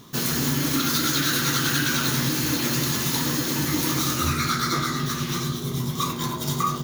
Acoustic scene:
restroom